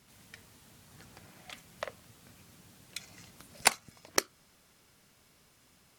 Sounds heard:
camera, mechanisms